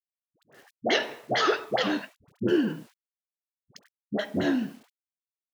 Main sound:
throat clearing